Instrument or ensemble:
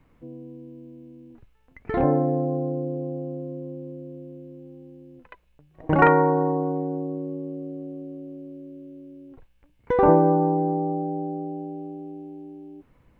electric guitar